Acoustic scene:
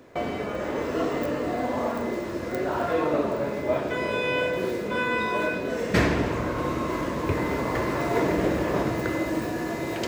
subway station